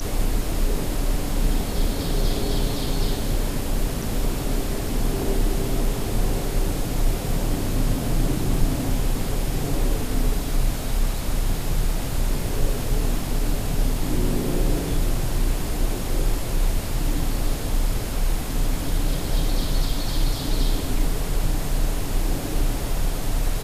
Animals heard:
Ovenbird